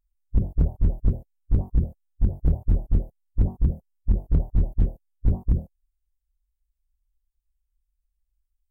MIDI/OSC lines generated with Pure-Data and then rendered it in Muse-sequencer using Deicsonze and ZynAddSubFX synths.
4, ambient, bpm-128, electro, electronika, elektro, loop, modern, music, new, synth, techno